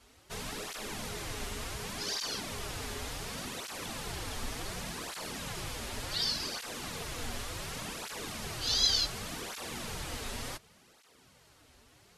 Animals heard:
Hawaii Amakihi